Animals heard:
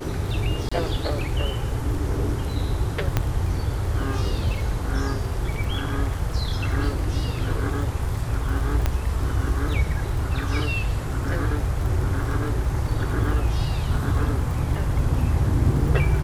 Gray Catbird